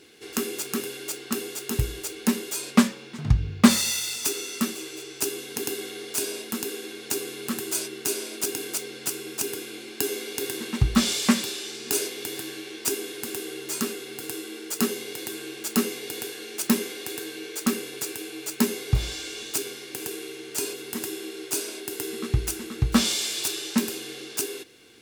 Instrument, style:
drum kit, jazz